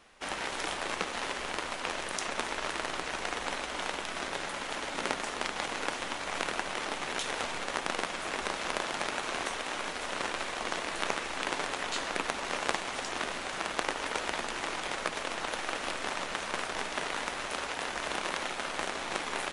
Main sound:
rain